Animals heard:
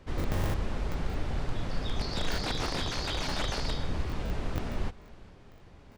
Ovenbird